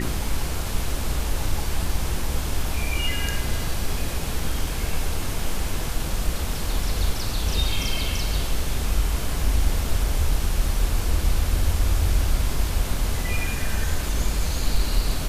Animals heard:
Black-and-white Warbler, Ovenbird, Pine Warbler, Wood Thrush